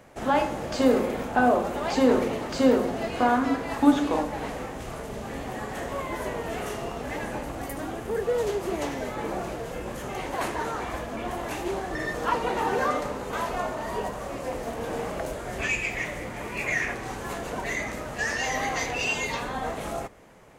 1 Aeropuerto de Lima - Llegadas Internacionales
About 6 minutes at Lima´s Jorge Chavez International Airport arrival zone. Recorded with a handheld Tascam DR7.
airport, ambience, flight-announcements